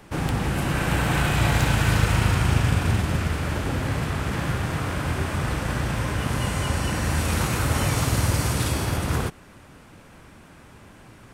Busy crossroad in Thong Sala town, Koh Phangan Island, Thailand.
Motorbikes, cars & people passing by Rode NT-SF1 Soundfield microphone.
Ambisonic recording made with Zoom F8 recorder.